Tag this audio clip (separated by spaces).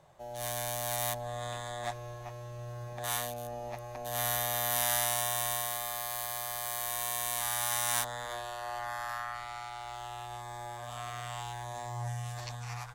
hum machine barber barber-shop cut buzz hair sharp